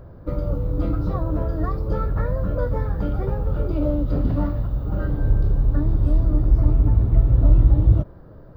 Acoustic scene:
car